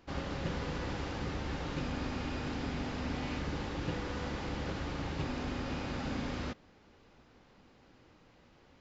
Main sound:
slide rail